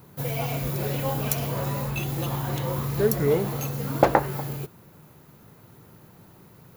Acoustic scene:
restaurant